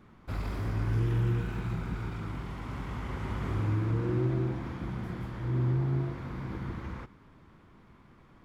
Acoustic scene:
street